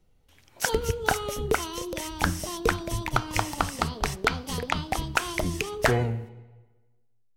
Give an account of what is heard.
mouth music with ethnic ryhthm
mouth-music, african, beat, music, rhythm, ethnic, beatbox, rap